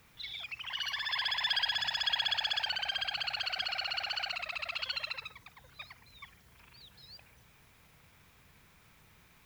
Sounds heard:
bird, wild animals, animal